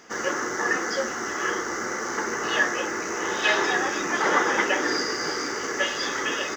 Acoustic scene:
subway